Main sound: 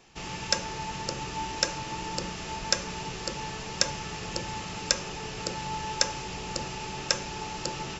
valve